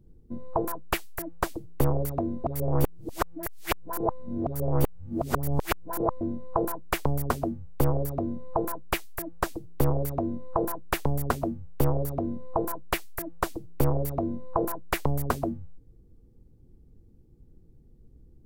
weird electronic soundingDrum loop processed with an octave effect i made in DB-audiowares 'Quantum Fx' created by me, Number at end indicates tempo